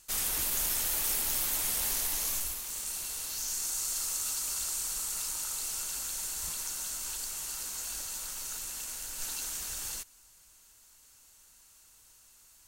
ACC being thrown in water: This is a multi-purpose sound. Created by throwing an ACC tablet into water, clear bubbles can be heard. A strong fizzing sound is very prominent. It sounds like champagne being poured if you would listen to it closely, or a fizzy drink, even champagne. The bubbly sound of this effect gives it it's character. Recorded with the Zoom H6, Rode NTG.
OWI, fizzy, drinks, potion, chemical, carbonated, fizz, bubbles, bubbling, champagne